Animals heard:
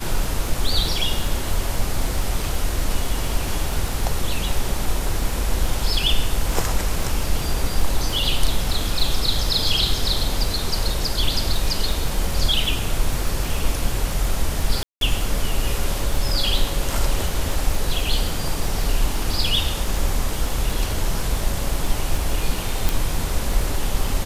Ovenbird, Red-eyed Vireo